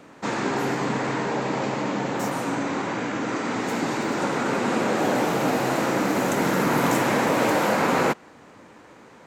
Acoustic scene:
street